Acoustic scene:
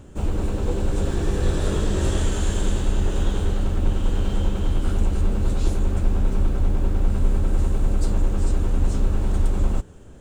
bus